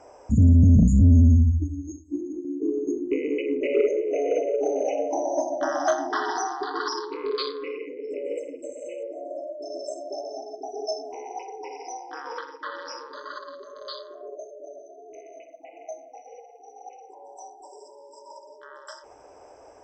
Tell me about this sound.
DISTOPIA LOOPZ 016 120 BPM
DISTOPIA LOOPZ PACK 01 is a loop pack. the tempo can be found in the name of the sample (80, 100 or 120) . Each sample was created using the microtonic VST drum synth with added effects: an amp simulator (included with Cubase 5) and Spectral Delay (from Native Instruments). Each loop has a long spectral delay tail and has quite some distortion. The length is an exact amount of measures, so the loops can be split in a simple way, e.g. by dividing them in 2 or 4 equal parts.
distortion, bpm, delay, loop, rhytmic